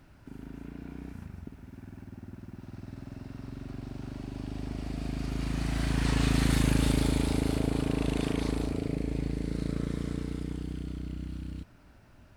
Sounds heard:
motorcycle, motor vehicle (road), vehicle